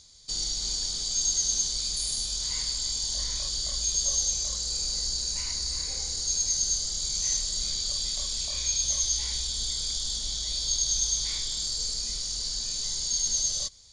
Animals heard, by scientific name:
Boana lundii